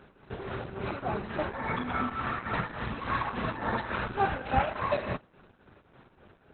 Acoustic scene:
cafe